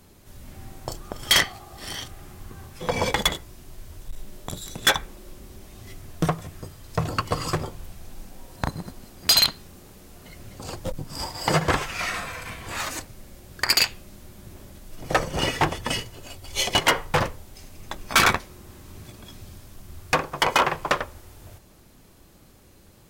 Moving rock holds in bucket